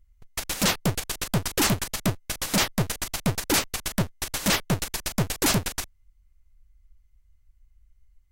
Atari ST Beat 10
Beats recorded from the Atari ST